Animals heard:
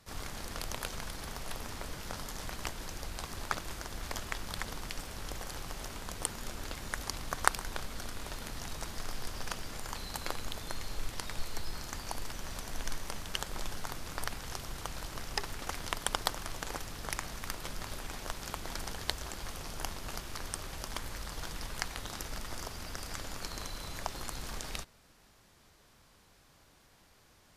Golden-crowned Kinglet, Winter Wren